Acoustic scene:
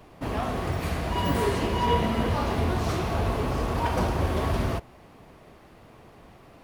subway station